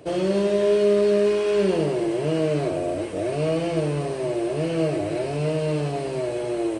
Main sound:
chainsaw